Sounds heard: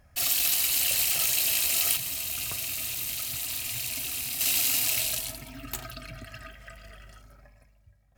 sink (filling or washing), water tap and faucet, domestic sounds and home sounds